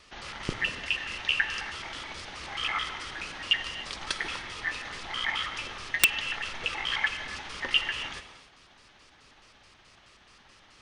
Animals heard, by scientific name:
Scinax perereca, Sphaenorhynchus surdus